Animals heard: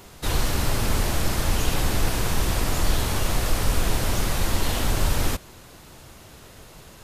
Red-eyed Vireo